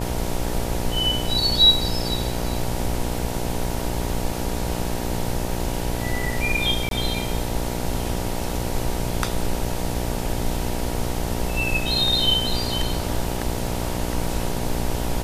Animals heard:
Hermit Thrush